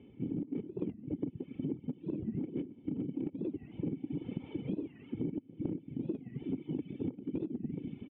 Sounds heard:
traffic noise and roadway noise, engine, motor vehicle (road), vehicle